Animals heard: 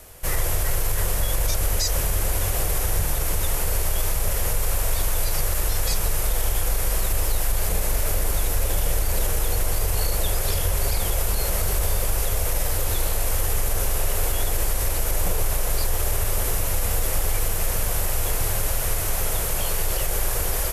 Eurasian Skylark, Hawaii Amakihi